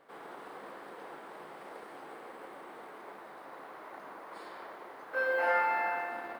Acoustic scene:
elevator